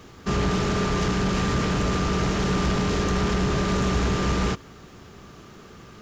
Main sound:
pump